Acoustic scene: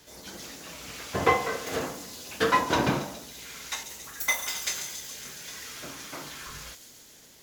kitchen